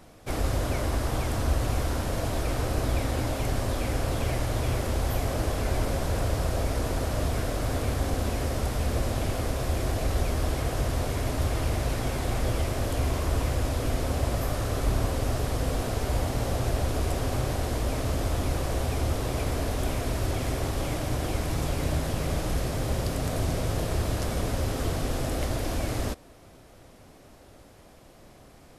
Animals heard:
Northern Cardinal